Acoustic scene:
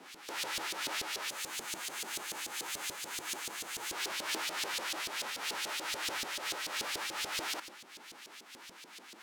restroom